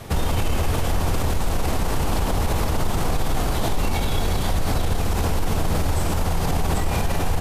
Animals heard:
Ovenbird, Wood Thrush